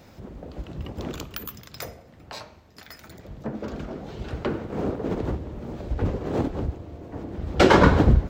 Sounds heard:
door open close, footsteps, keychain